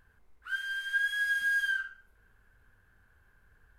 Blowing a whistle